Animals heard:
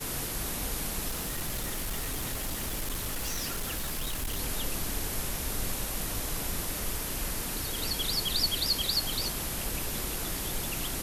Hawaii Amakihi, House Finch